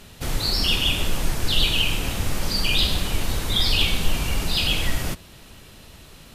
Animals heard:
Red-eyed Vireo